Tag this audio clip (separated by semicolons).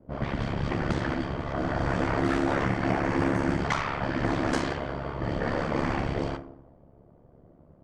industrial; design; sound